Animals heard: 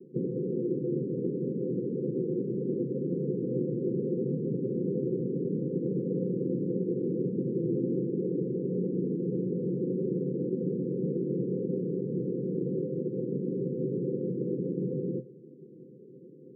Hermit Thrush, Ovenbird